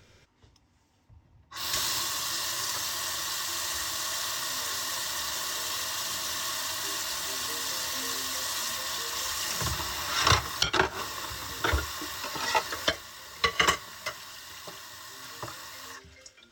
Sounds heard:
cutlery dishes, phone ringing, running water